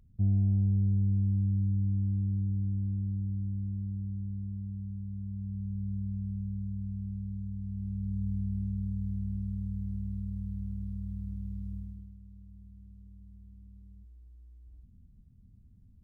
This is an old Fender P-Bass, with old strings, played through a Fender '65 Sidekick amp. The signal was taken from the amp's line-out into the Zoom H4. Samples were trimmed with Spark XL. Each filename includes the proper root note for the sample so that you can use these sounds easily in your favorite sample player.
bass, fender, multisample, string